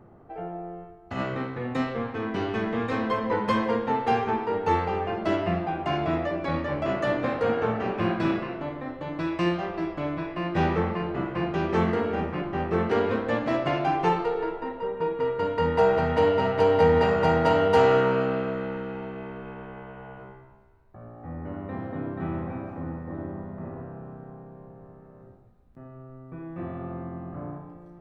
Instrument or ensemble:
solo piano